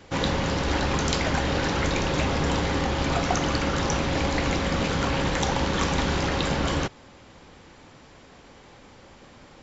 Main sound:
pump